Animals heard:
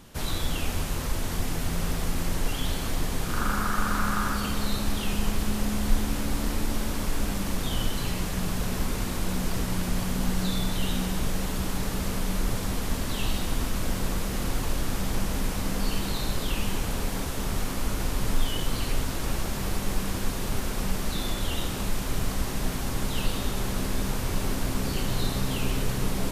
Blue-headed Vireo, Hairy Woodpecker